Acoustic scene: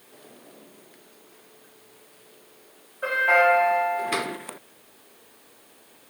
elevator